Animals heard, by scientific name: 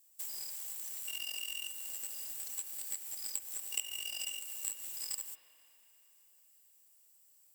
Oecanthus allardi